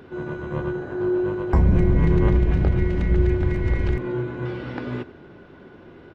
strings violin slow sample